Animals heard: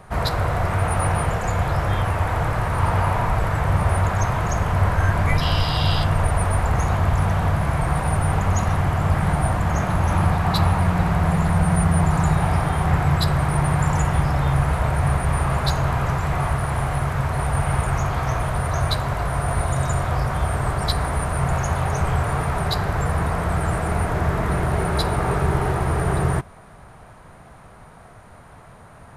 Black-capped Chickadee, Red-winged Blackbird, Tufted Titmouse